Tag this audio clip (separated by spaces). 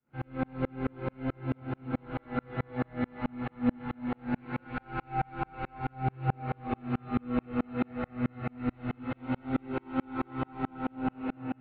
ambient creepy horror loop scary sinister spooky weird